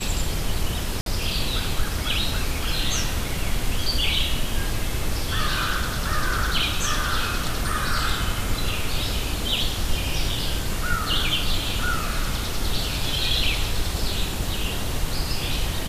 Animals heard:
American Crow, Chipping Sparrow, Eastern Kingbird, Red-eyed Vireo, Unknown